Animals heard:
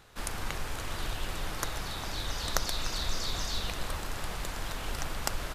Ovenbird, Red-eyed Vireo